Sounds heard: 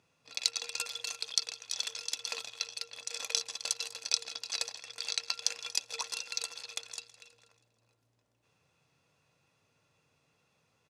liquid